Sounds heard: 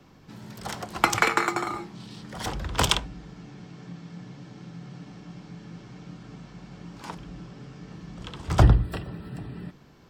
coffee machine, window open close